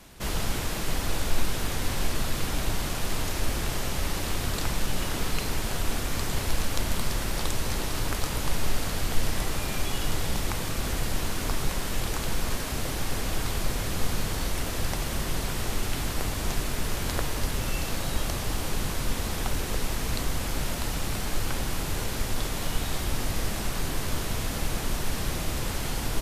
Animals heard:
Hermit Thrush